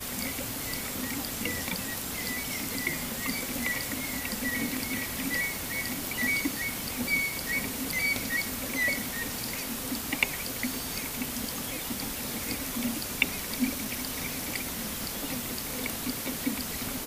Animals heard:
African Gray Hornbill